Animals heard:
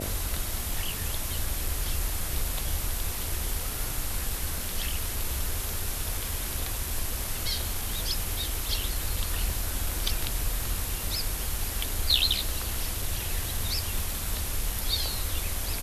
Eurasian Skylark, Hawaii Amakihi